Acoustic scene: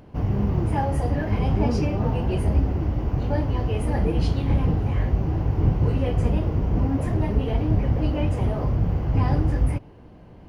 subway